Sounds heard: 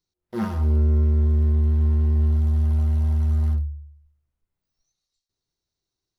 musical instrument, music